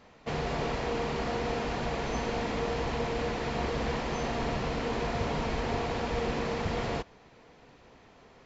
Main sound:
fan